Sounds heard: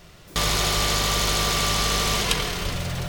car, motor vehicle (road), vehicle